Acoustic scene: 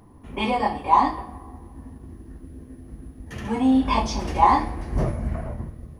elevator